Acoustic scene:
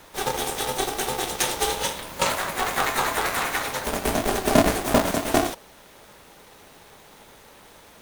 restroom